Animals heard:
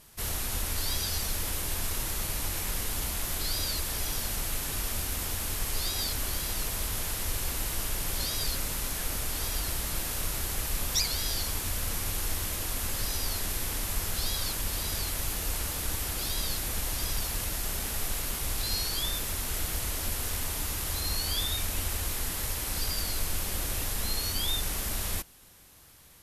Hawaii Amakihi, House Finch